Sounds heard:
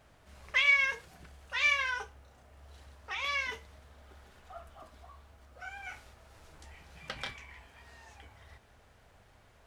meow, cat, domestic animals and pets, animal